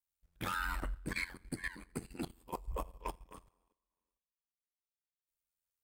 Japanese stereotype coughs and laughs
Me portraying a Japanese man coughing and laughing after taking a good lungful of 'smoke'
bong, cough, Japanese, laugh, hookah, smoke